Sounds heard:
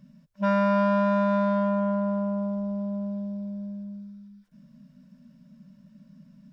wind instrument and woodwind instrument, musical instrument, music